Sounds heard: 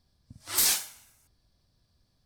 fireworks, explosion